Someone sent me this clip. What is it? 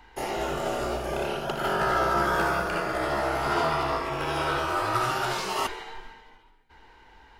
I manipulated the sounds of a zipper-like siuation
MTC500-M002-s13waking, unfoldingscary, zombiesuspensezipper